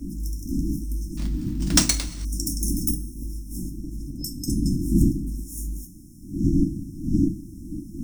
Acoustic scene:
kitchen